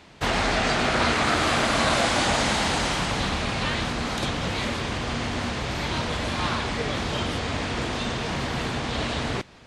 philadelphia parkwaymuseum
Down the street from Independence Hall in Philadelphia recorded with DS-40 and edited in Wavosaur.
independence-hall, field-recording, city, philadelphia